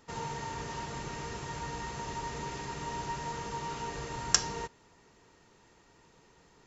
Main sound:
valve